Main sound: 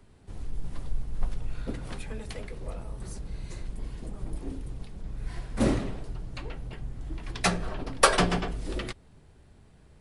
speech